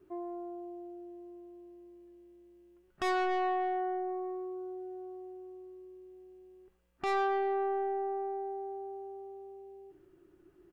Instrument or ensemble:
electric guitar